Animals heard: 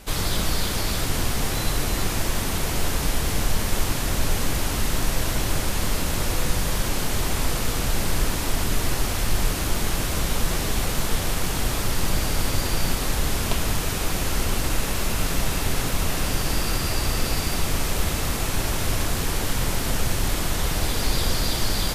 Black-throated Green Warbler, Dark-eyed Junco, Northern Flicker, Ovenbird